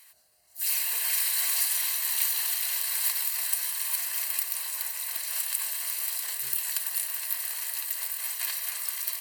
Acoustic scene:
kitchen